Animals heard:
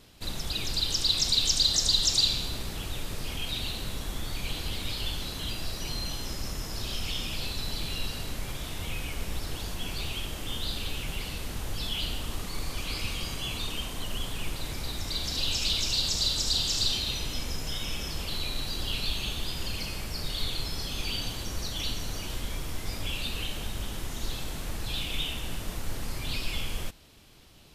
Ovenbird, Red-eyed Vireo, Rose-breasted Grosbeak, Winter Wren